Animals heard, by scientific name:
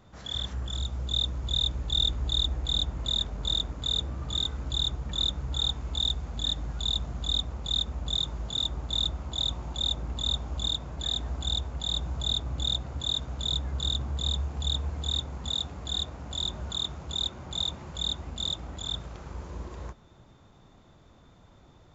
Velarifictorus micado